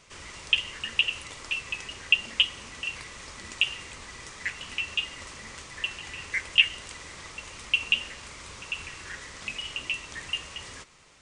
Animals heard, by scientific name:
Boana bischoffi, Sphaenorhynchus surdus